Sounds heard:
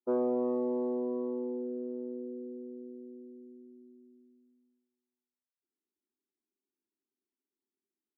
bass guitar, guitar, plucked string instrument, musical instrument, music